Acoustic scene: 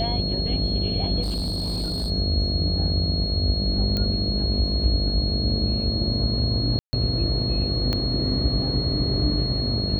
car